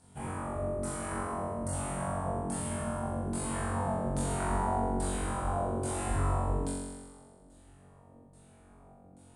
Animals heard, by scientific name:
Okanagana canescens